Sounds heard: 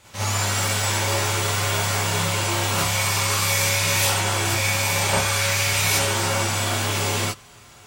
vacuum cleaner